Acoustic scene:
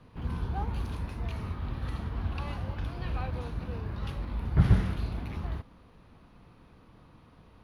park